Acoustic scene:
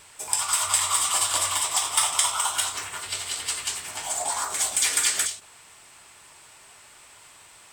restroom